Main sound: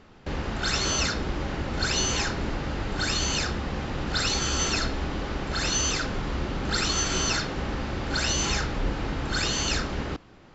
slide rail